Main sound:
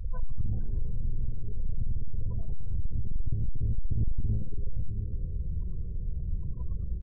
mosquito